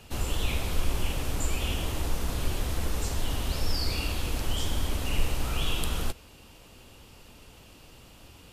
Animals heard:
Black-capped Chickadee, Eastern Wood pewee, Red-eyed Vireo, Scarlet Tanager